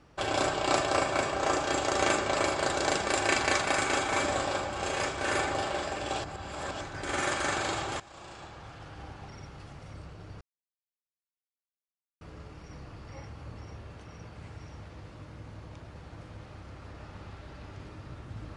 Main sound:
jackhammer